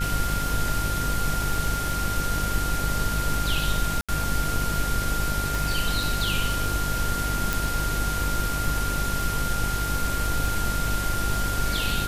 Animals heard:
Blue-headed Vireo